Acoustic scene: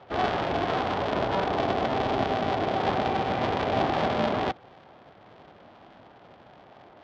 subway station